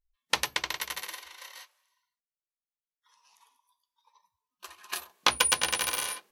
Counting Coins
Coins empties on table and put away
MUS, ching, 152, Coin, dime, spin, SAC, nickle, GARCIA, Penny, quarter, flip, Money